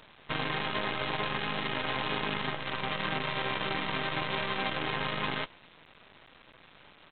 strings chords 109 bpm
4 chords I made in Cubase using the Turtle Beach Pinnacle sound card many years ago.
109, 109bpm, beach, bpm, loop, looped, pinnacle, string, strings, synth, synthetic, turtle